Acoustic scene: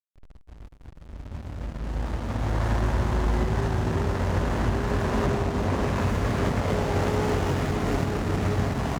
street